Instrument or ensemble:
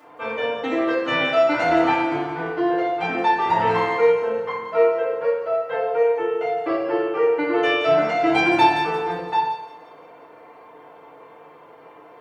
solo piano